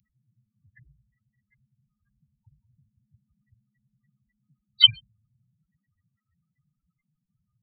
Cabin Porch Screen Door slamming
Closing wood cabin screen door with rusty spring
cabin, close, creak, creaky, door, open, screen, squeak, squeaky, wood, wooden